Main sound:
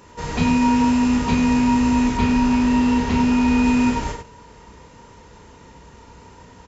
slide rail